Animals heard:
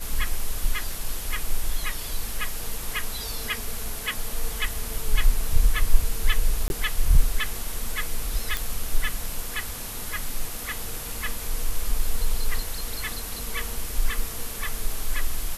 Erckel's Francolin, Hawaii Amakihi